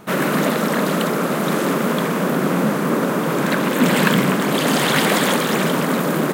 20070820.fjord.beach.03
sounds at a fjord's beach at Qaleragdlit. You can hear wawes splashing, a nearby stream, wind rumbling... Recorded with a pair of Soundman OKM mics plugged into a Fel BMA1 preamp. Recorder was an iRiver H320.
environmental-sounds-research, field-recording, greenland, stream